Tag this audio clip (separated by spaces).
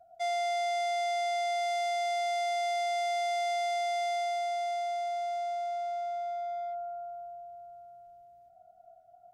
ambient drone ebow-guitar f4 melodic multisample